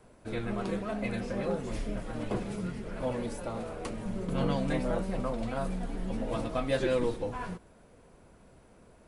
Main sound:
speech